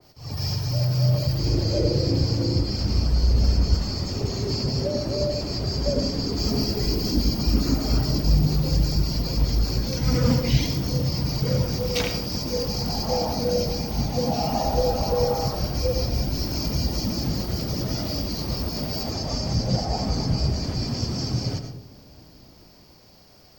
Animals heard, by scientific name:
Cicada orni